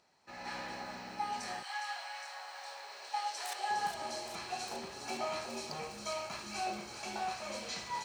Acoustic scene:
cafe